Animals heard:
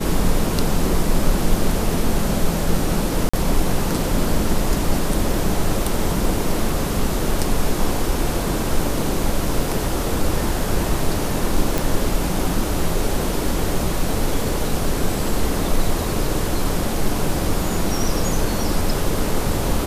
Brown Creeper, Winter Wren